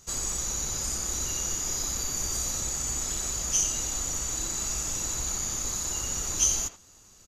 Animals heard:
unidentified bird